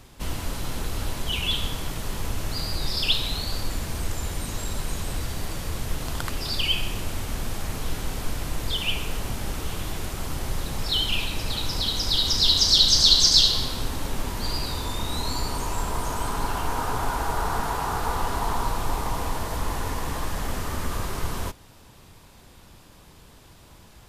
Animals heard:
Blackburnian Warbler, Eastern Wood pewee, Ovenbird, Red-eyed Vireo